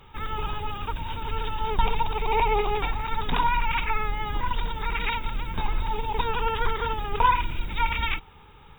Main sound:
mosquito